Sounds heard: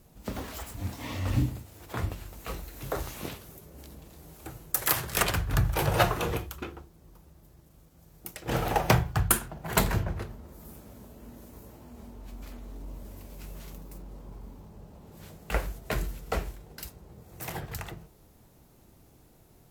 footsteps, window open close